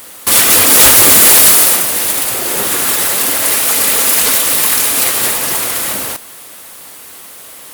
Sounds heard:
waves and surf, ocean, water